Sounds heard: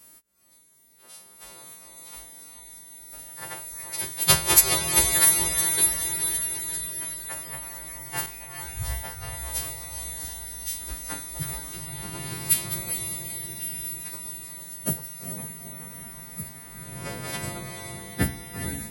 footsteps, wardrobe drawer open close, window open close